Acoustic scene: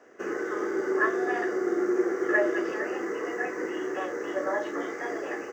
subway